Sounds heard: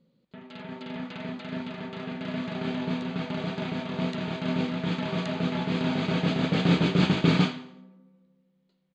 snare drum, drum, percussion, musical instrument, music